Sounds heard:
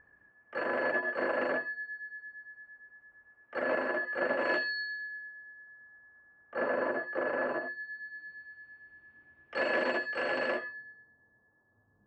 telephone, alarm